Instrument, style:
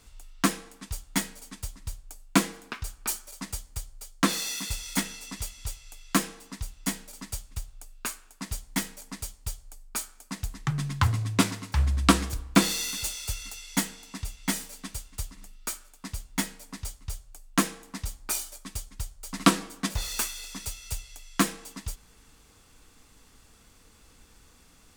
drum kit, middleeastern